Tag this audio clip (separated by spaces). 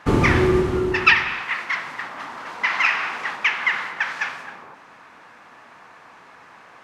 kanaalzone Ghent phone nature mix industry rural alarm